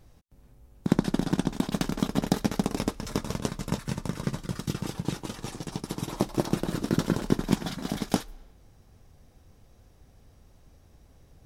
Claws clattering on floor
Sound of claws clattering on a wooden floor